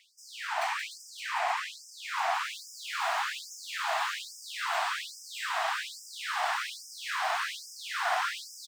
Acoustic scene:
subway station